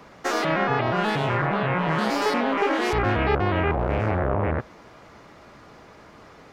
A loop I made that combines my voice with the minibrute.
breath, synthesizer, electronic, arpeggio